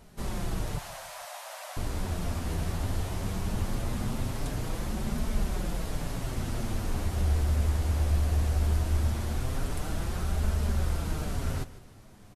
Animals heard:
American Crow